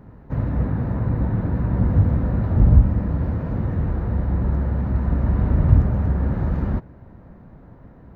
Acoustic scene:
car